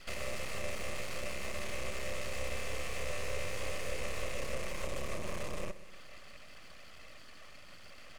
Time Nightmares - 10
Time dilation dilated into concave ambient drone washes.
industrial, ambient, sci-fi, effect, sound, space, synth, digital, ambience, abstract, atonal, spacey, fx, distorted, dark, deep, nightmare, soundeffect, sound-effect, time, sound-design, drone, sfx, future, stretch, atmosphere, horror, pulsating, pulsing, ambiance